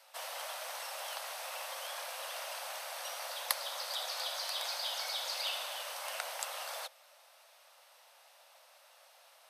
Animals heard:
Ovenbird, Rose-breasted Grosbeak